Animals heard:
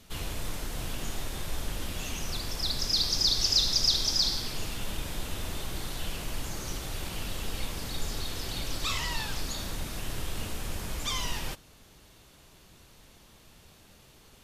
Black-capped Chickadee, Ovenbird, Red-eyed Vireo, Yellow-bellied Sapsucker